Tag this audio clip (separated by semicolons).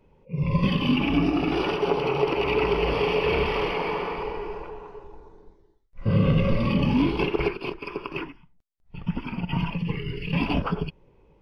Animal; Creature; Demon; Dragon; Growl; Growling; Monster